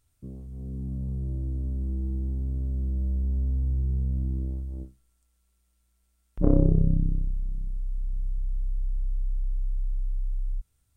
Brass flange drone 2 tones